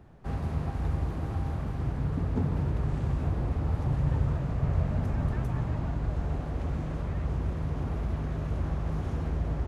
111011 - Venedig - Hafenatmosphaere 2
field recording from the 5th floor of the Hilton Venice hotel in direction of Venice central